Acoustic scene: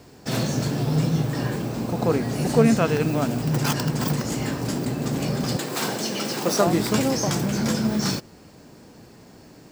crowded indoor